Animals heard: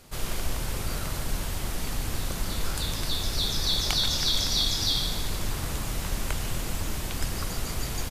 Ovenbird, Unknown